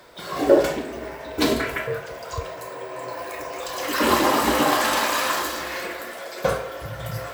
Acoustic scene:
restroom